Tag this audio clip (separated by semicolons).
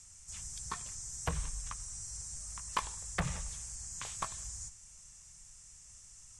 tennis; racquet; ball; racket; field-recording